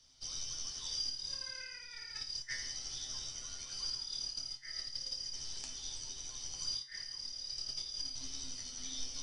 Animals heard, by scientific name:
Physalaemus albonotatus, Pithecopus azureus